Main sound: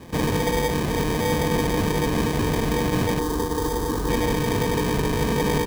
slide rail